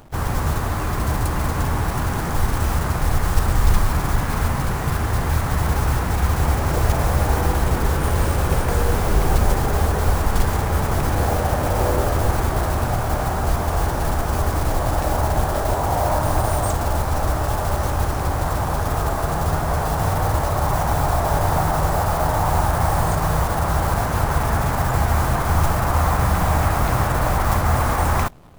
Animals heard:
Tufted Titmouse